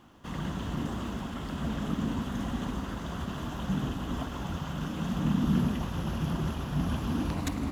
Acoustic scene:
park